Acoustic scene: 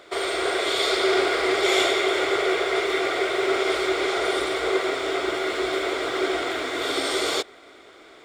subway